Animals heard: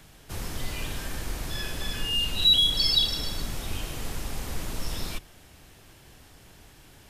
Blue Jay, Hermit Thrush, Red-eyed Vireo